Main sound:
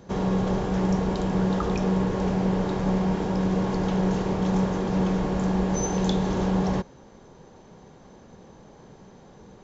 pump